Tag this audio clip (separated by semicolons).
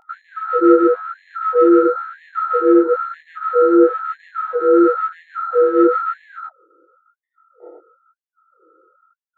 ambient; background; electronic; experimental; loop; pythagorean; sweet